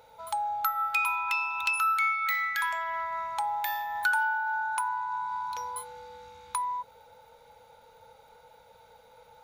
Anniversary Vintage Music Box (Perfect Loop)
This music box was an anniversary present to my grandmother and has been in the family for years. This is an edited version of a recording so that the song plays once and loops perfectly. I don't know the tempo but I know it's in E major. I also have a sound in the same pack where I wind it up and let it play until it stops.
E, musicbox, present, vintage, toy, music, whirr, antique, piano, loop, song, box, music-box, mechanical, anniversary, kalimba, sample, perfect, old